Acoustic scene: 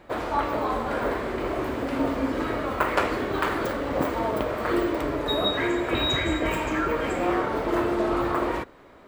subway station